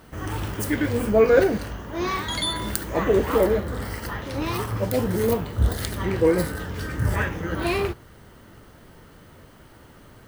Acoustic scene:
park